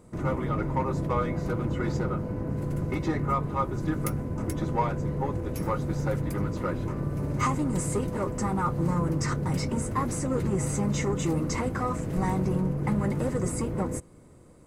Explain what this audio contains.
Qantas City Flyer 670 - Safety
Safety announcement. Recording chain - Edirol R09HR internal mics.
aeroplane, aircraft, airplane, ambience, announcement, boeing-737, cabin-noise, field-recording, jet, qantas